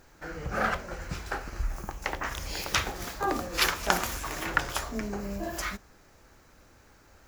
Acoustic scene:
crowded indoor